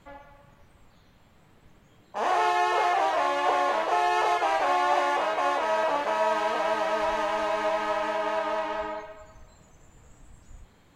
Hunting horn - Duo
Two hunting horns playing duo in the woods. Exterior recording - Mono.
Recorded in 2003.
Hunting, hunt, music, horn